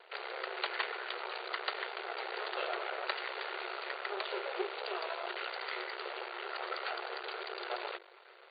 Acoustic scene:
crowded indoor